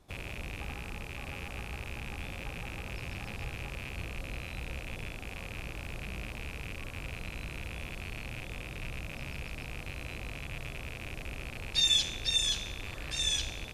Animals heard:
Blue Jay